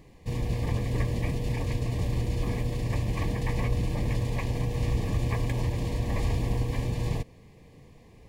A long recording of my dryer running with a few clothes on. I noticed there were a lot of dryer recordings, but none were very lengthy, so for those of you who need a larger file, here you go!
Recorded on a AT3525 mic
recording, noise, field-recording, clothes, ambiance, laundry, dryer, long, washer, washing-machine